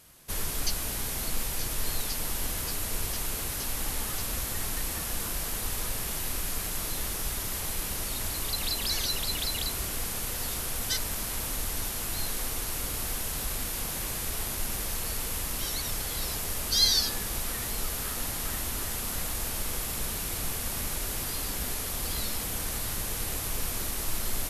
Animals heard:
Hawaii Amakihi, Japanese Bush Warbler